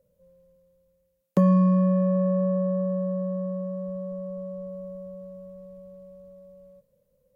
Zen Gong (Scale C#)
This is a sample of a metal kitchen mixing bowl. The first note (C#, not perfect C#) is unpitched and recorded as is. The following notes are the original note pitched up 1 semitone each time to achieve a 13 note scale C# to C#.
bowl, sharp, dong, zen, ambient, notes, scale, percussion, peaceful, ding, peace, bong, chilled, metal, bell, C, gong